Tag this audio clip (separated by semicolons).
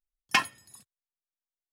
hi-hats; field-recording